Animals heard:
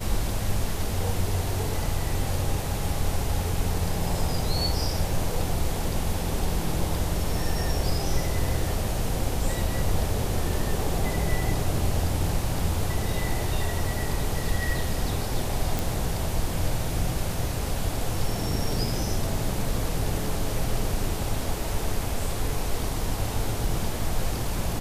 Black-throated Green Warbler, Blue Jay, Ovenbird